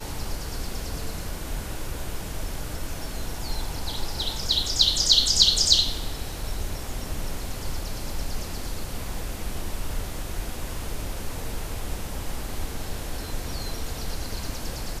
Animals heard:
Black-throated Blue Warbler, Nashville Warbler, Ovenbird